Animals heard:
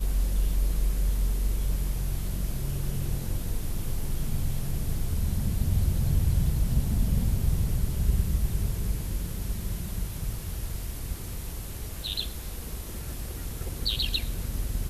Eurasian Skylark